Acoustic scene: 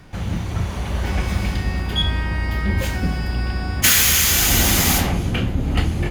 bus